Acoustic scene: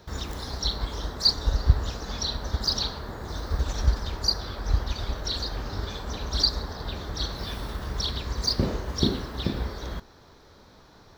park